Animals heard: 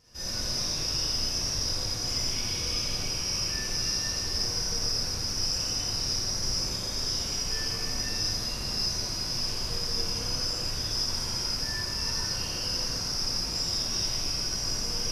Buff-throated Saltator, Striped Cuckoo, Thrush-like Wren, White-lored Tyrannulet, White-winged Becard, unidentified bird